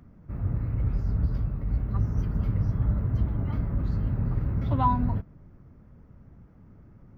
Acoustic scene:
car